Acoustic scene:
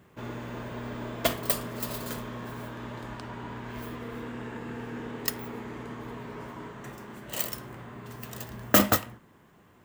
kitchen